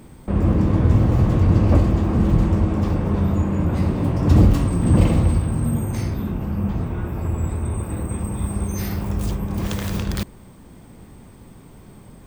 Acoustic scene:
bus